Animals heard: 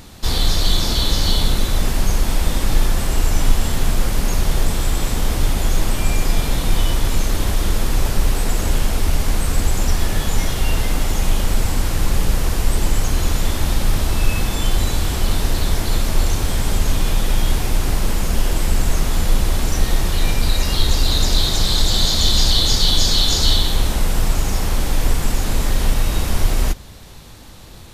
Black-capped Chickadee, Hermit Thrush, Ovenbird